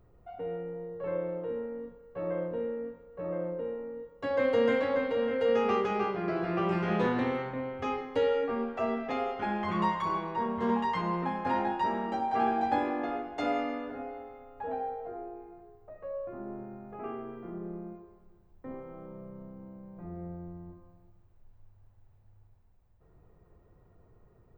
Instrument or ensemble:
solo piano